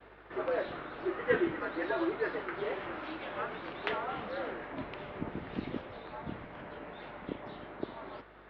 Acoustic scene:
park